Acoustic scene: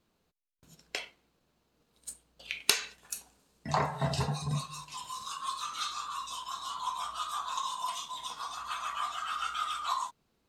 restroom